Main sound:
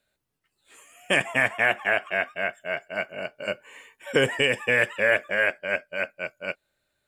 laughter